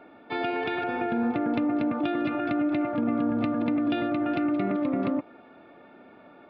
Robot Heart
This is quick, melodic, electric guitar composition, whith using daley pedal effect.
130 bmt.